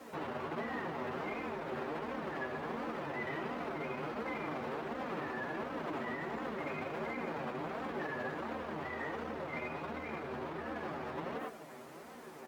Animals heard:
Yellow-backed Oriole